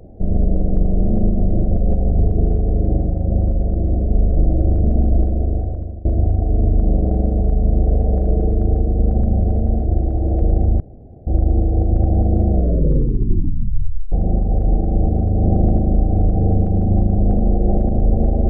warpdrive-long
The result of a preset made a long time ago in Logic Pro's Sculpture PM Synth. This pack contains a few varied samples of the preset.
build, cruiser, drive, gun, hyper, laser, long, pitch, sci-fi, ship, space, spaceship, star, synth, warp